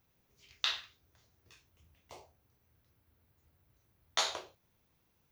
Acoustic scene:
restroom